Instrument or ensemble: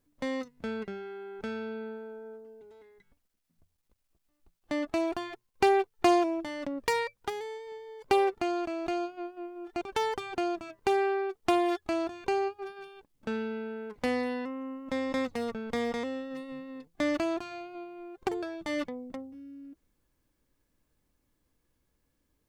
acoustic guitar